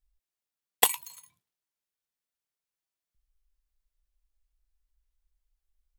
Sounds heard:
shatter, glass